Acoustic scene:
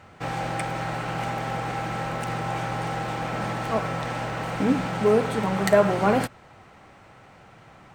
cafe